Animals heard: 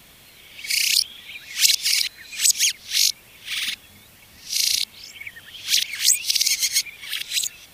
White-browed Sparrow-Weaver